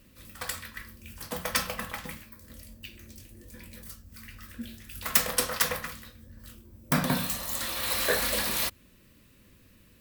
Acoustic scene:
restroom